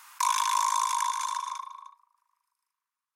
vibraslap large01
Large vibraslap single hit.
latin, percussion, quijada, rattle, special-effect, vibraslap